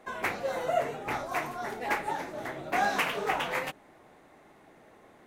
improvised flamenco party ('juerga') in Seville, Spain. Edirol R09 internal mics